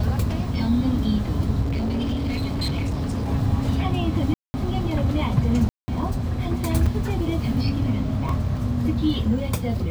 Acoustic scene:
bus